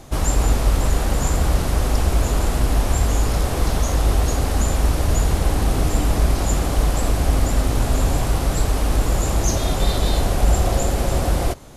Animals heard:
Black-capped Chickadee